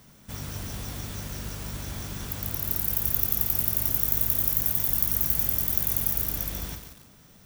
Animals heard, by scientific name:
Conocephalus fuscus